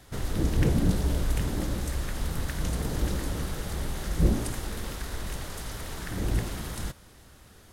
Rain and thunder (great recording)
Rain and distant thunder sound, recorded from the balcony.
Recorded with Zoom H1.
No editing, only normalized in Rx Advance 9.
Enjoy!